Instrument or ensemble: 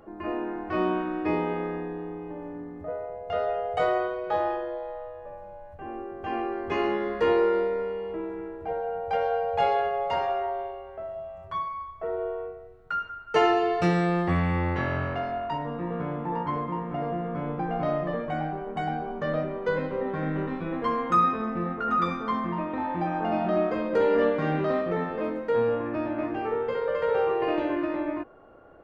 solo piano